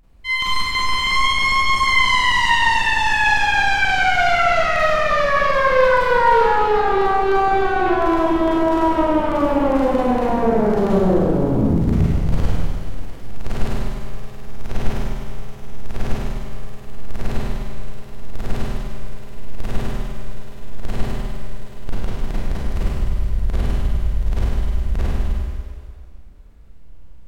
Ring Modulator Session LM13700
Simple 4 quadrant multiplier done with a LM13700 and some components